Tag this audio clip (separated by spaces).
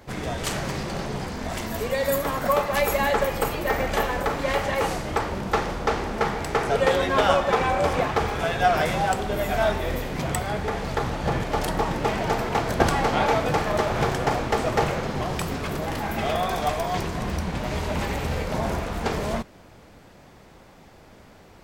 activity Cuba day field-recording Havana Old street